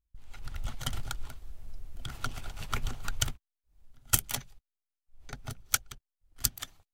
Seat belt buckle wiggle VEHMECH
Seat belt buckle being wickled harshl.
metal, vehicle, Seatbelt, OWI, mechanical, wiggle, clanging, VEHMECH, car